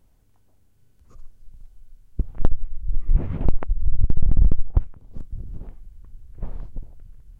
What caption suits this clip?
Making noises with textile. Recorded in XY-Stereo with Rode NT4 in Zoom H4.